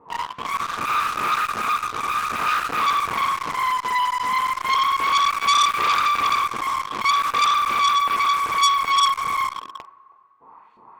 Wind Arctic Storm Breeze-015
Winter is coming and so i created some cold winterbreeze sounds. It's getting cold in here!
Arctic, Breeze, Storm, Wind, Cold, Windy